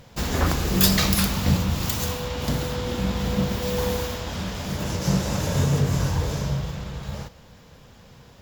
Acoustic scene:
elevator